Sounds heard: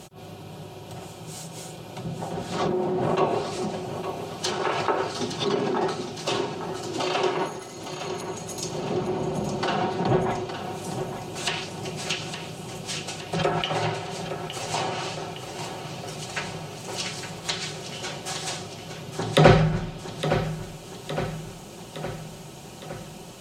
door open close, footsteps, keychain, wardrobe drawer open close